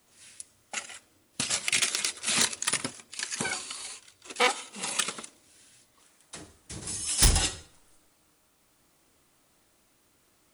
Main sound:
fire